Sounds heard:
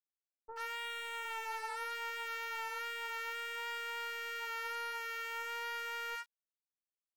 trumpet, brass instrument, musical instrument, music